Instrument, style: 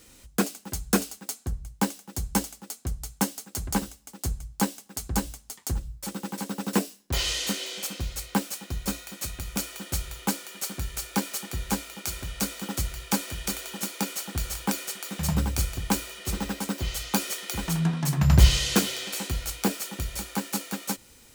drum kit, dance